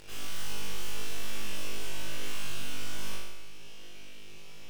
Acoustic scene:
elevator